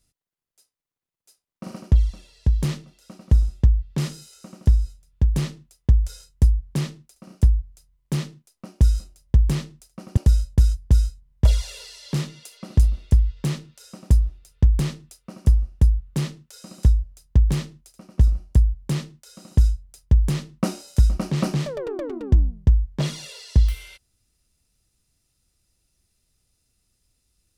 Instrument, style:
drum kit, rock